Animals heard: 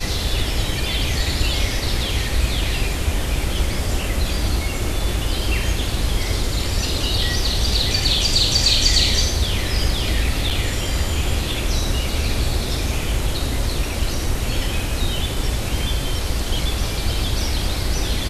Gray Catbird, Northern Cardinal, Ovenbird